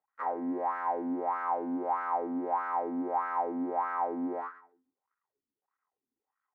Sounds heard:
brass instrument, musical instrument, music